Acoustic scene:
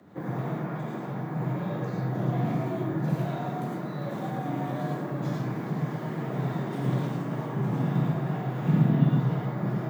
residential area